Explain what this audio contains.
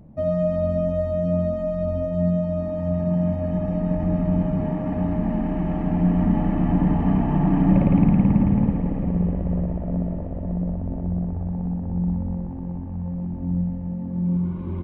breaking world
This long dynamic ambient soundtrack can be used for creating some creepy and dark atmosphere for any project!